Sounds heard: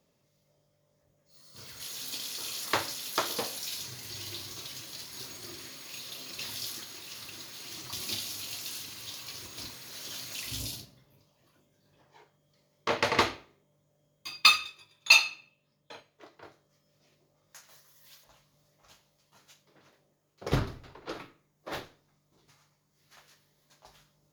cutlery dishes, footsteps, running water, window open close